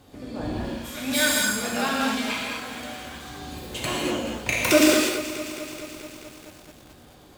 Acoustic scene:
restaurant